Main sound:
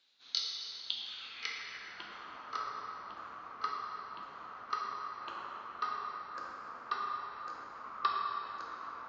valve